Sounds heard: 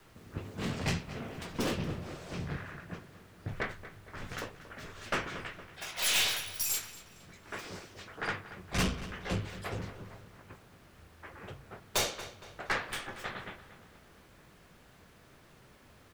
door open close, footsteps, keychain, light switch